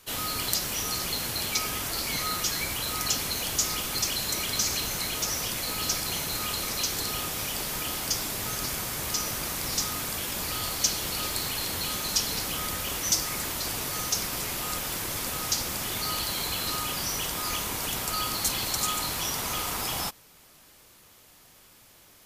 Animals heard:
Collared Sunbird, Gray Apalis